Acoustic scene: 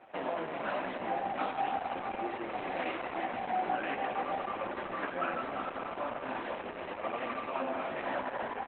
crowded indoor